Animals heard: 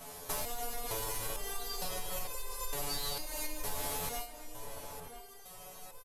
Hawaii Amakihi